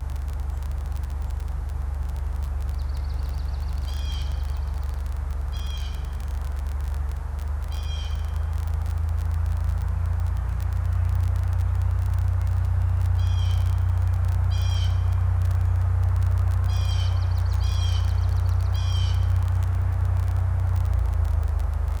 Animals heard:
Blue Jay, Swamp Sparrow